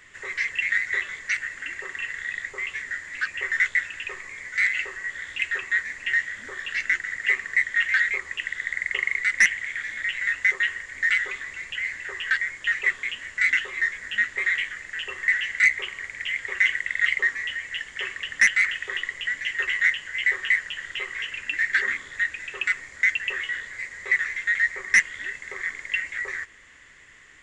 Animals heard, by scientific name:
Boana bischoffi, Boana faber, Leptodactylus latrans, Sphaenorhynchus surdus